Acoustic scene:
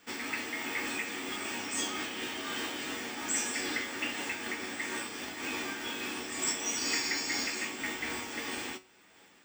park